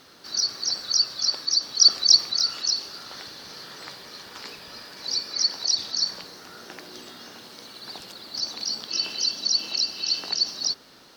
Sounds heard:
bird vocalization and bird call and bird song, bird, wild animals, animal